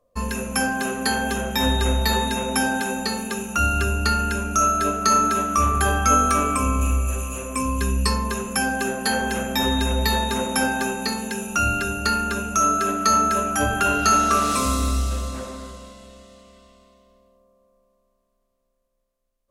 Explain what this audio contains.
xmas bellis5
Especially for Christmas. These sounds are made with vst instruments by Hörspiel-Werkstatt HEF
x-mas, instrument, weihnachten, effect, holiday, wonderland